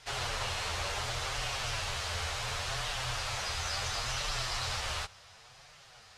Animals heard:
Nashville Warbler